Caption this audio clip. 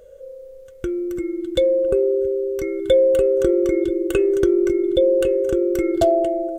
Kalimba melody 2
Kalimba original melody
kalimba, melody, thumb-piano